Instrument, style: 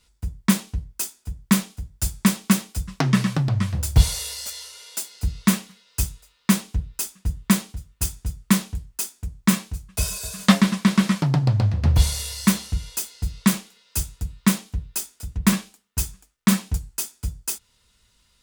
drum kit, rock